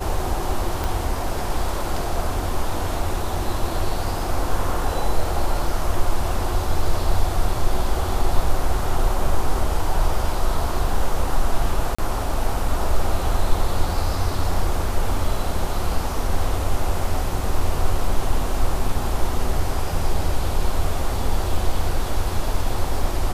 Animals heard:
Black-throated Blue Warbler